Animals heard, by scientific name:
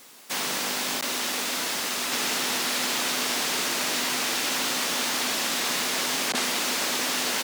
Chorthippus biguttulus